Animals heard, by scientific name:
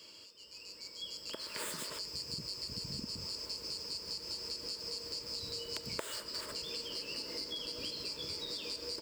Cicada orni